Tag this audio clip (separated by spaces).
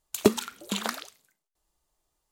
water Panska drop CZ Pansk stone pool Czech